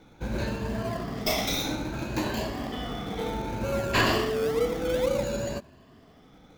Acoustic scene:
cafe